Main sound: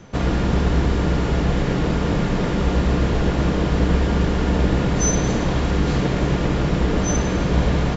fan